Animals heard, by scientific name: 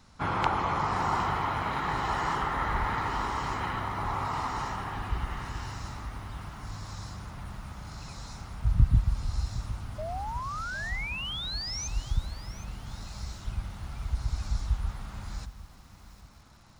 Neotibicen robinsonianus